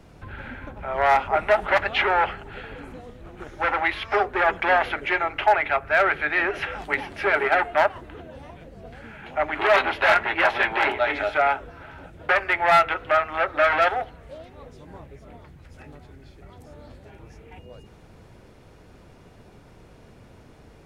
Airshow Snippet 1
Recorded with Sony MZ-R37 minidisc recorder and Sony ECM-MS907 about 12 years ago at Middle Wallop Airshow. The airshow is quite a small event, but the organisers managed to persuade a passenger jet to do a couple of low passes. The two old duffers doing the commentary are pretty funny...